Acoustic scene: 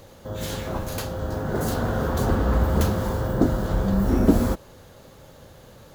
bus